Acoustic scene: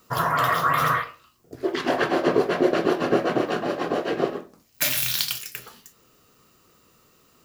restroom